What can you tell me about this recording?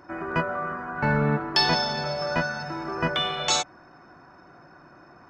Piano/Synth & Drums - (90bpm)
List of all sounds and license's below.
This sound contains loop points for seamless looping.
Drum Hits » Driven Snare by eryps
Odd Samples » Gas Bottle Perc1 by oddsamples
DIY Drum Kit » 80s Hat by Hard3eat
Electronic Closed High Hats » Electronic Closed High Hat #1 by IanStarGem
kicks & bass sounds » Punchy Trance Kick 2 by waveplay
snare by ojirio
bass, beat, dance, drum, drum-loop, drums, groovy, hat, kick, loop, percussion, piano, rhodes, snare, synth